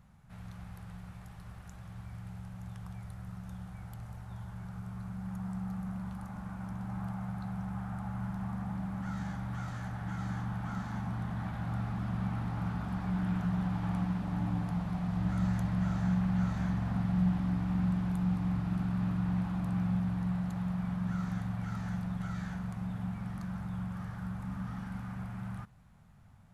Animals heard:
American Crow, Northern Cardinal